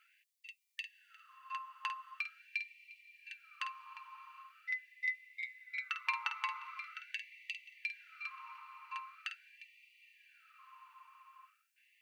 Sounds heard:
marimba and xylophone, mallet percussion, percussion, musical instrument, music